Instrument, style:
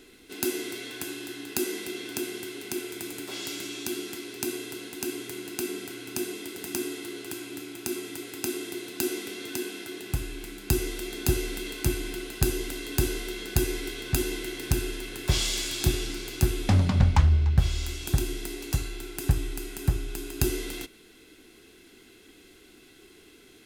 drum kit, jazz